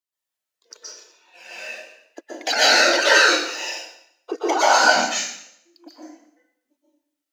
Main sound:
cough